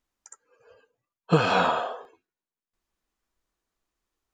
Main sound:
sigh